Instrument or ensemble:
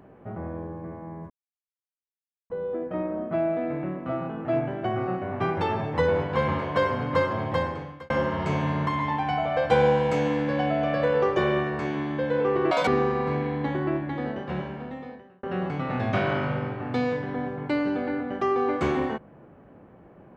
solo piano